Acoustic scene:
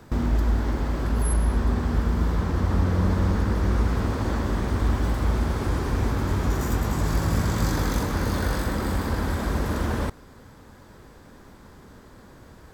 street